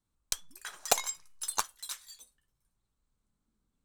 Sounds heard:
shatter, glass